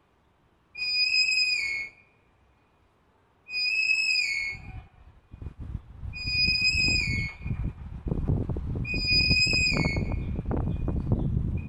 The sound of a squeaky gate (some wind sounds from 1/3 way through) ends with gate crashing closed